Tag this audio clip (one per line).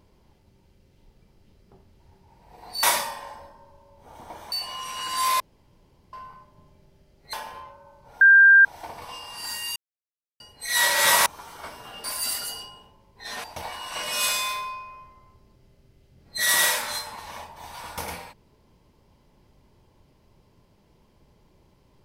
industrial
iron
metal
rubbed